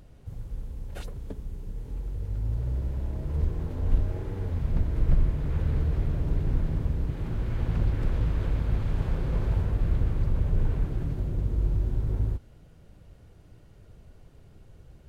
Car Toyota interior ride fast stops wet snow bumps street
Car, Toyota, bumps, fast, interior, ride, snow, stops, street, wet